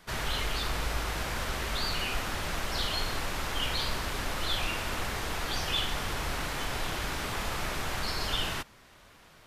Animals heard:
Red-eyed Vireo